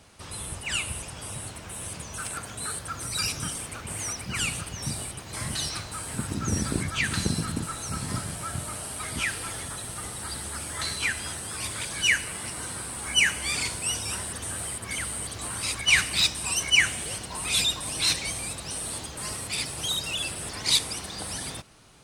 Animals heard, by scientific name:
Popplepsalta notialis